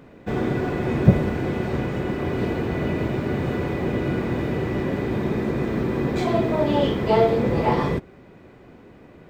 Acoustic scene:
subway